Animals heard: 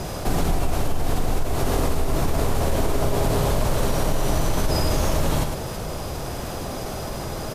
Black-throated Green Warbler